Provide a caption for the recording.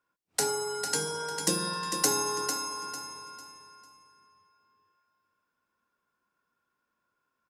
Westminster Quarters, Part 3 of 5
Plastic pen striking sequence of four rods from this set of grandfather clock chimes:
Roughly corresponds to G#4, A#4, C5, G#4 in scientific pitch notation, which is a key-shifted rendition of the third grouping from the Westminster Quarters: